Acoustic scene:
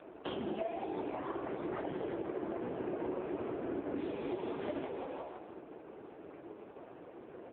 subway